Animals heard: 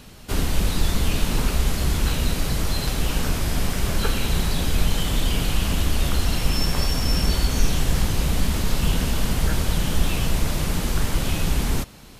Black-throated Green Warbler, Red-eyed Vireo, Winter Wren